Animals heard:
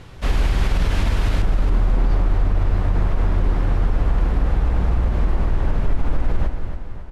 Hawaii Amakihi